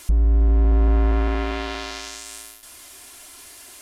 Logotype, Raw Intro Outro, Trailer 01
Logotype / Raw Intro Outro / Trailer
This sound can for example be used for logos / logotypes in videos, for example tutorials, or why not for example use this sound in a documentary about someone who had a tough life; maybe an MMA-fighter telling about his hardships as a youngster in the streets? - you name it!
If you enjoyed the sound, please STAR, COMMENT, SPREAD THE WORD!🗣 It really helps!